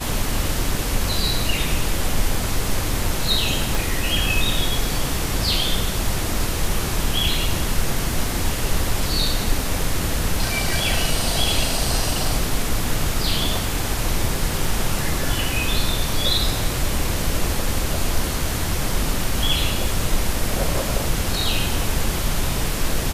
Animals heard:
Blue-headed Vireo, Hermit Thrush